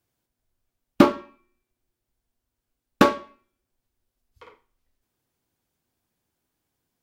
repinique-hand
A repinique (samba drum), hit with an open hand.
Recording hardware: Apogee One, built-in microphone
Recording software: Audacity